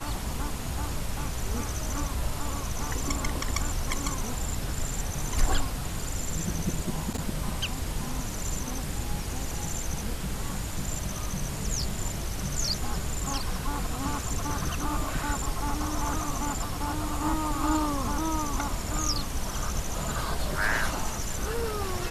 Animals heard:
Egyptian Goose